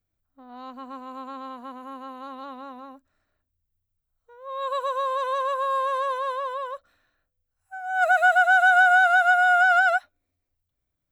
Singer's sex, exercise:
female, long tones